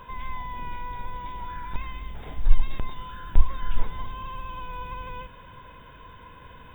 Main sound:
mosquito